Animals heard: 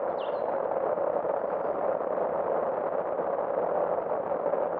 Black-throated Green Warbler, Blue-headed Vireo